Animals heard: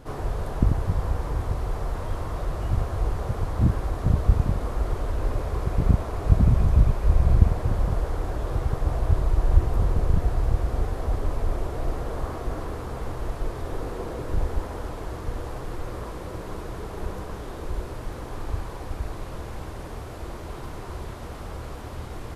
Northern Cardinal